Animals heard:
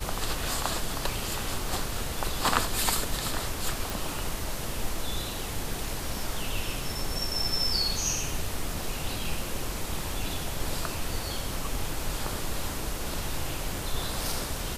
Black-throated Green Warbler, Red-eyed Vireo